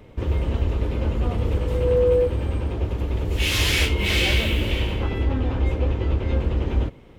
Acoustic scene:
bus